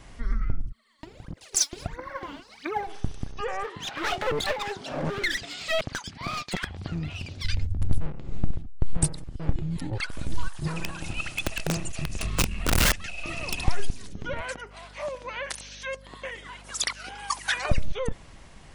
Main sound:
speech